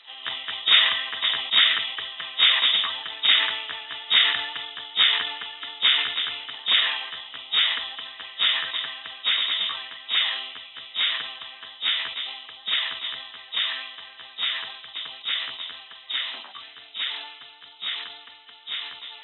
Cazanova Squirt
Cazanova is squirting in all directions, what could I do? Garageband mix
ambient, dance, electro, loop, music, romantic, soundtrack, space, synth, techno, trance